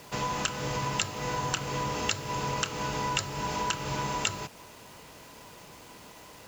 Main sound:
valve